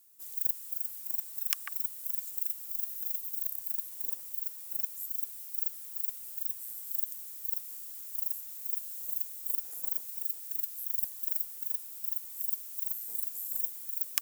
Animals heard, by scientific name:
Platycleis albopunctata